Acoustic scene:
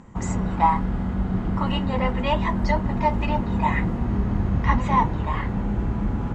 subway